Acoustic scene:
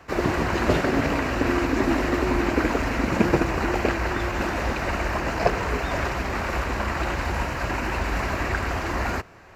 park